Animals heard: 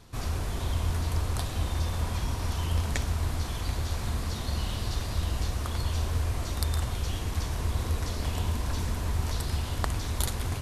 Black-capped Chickadee, Red-eyed Vireo